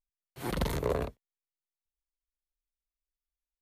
rub-handle-cardboard-box
10.24.16: A quick rub of an empty cardboard box (formerly a 12 pack of soda)
board, box, break, card, card-board, cardboard, carton, crunch, drum, eat, foley, handle, hit, natural, pack, package, rub, rubbing